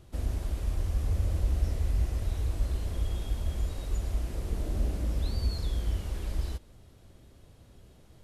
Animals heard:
Eastern Wood-Pewee, Song Sparrow